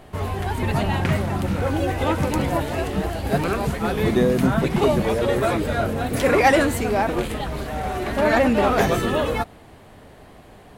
gratiferia 02 - quinta normal
Gratiferia en la Quinta Normal, Santiago de Chile. Feria libre, sin dinero ni trueque de por medio. 23 de julio 2011.
santiago, chile, quinta, market, gratiferia, normal, trade